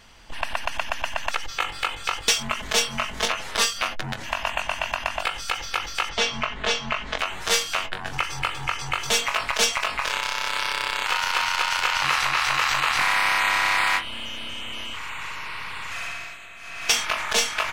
One in a small series of weird glitch beats. Created with sounds I made sequenced and manipulated with Gleetchlab. Each one gets more and more glitchy.
bass, beat, click, drum, electronic, glitch, snare, sound-design, weird